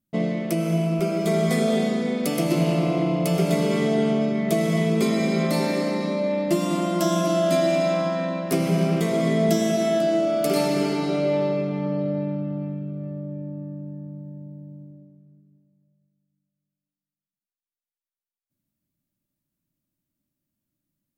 tale of bouzouki
A short acoustic romantic melody suitable as a soundtrack or as a musical introduction.
acoustic, bouzouki, chill, classic, cozy, guitar, kind, melody, memory, old, relax, relaxing, rhytmic, romantic, soundtrack, story, string, strings, tale, vintage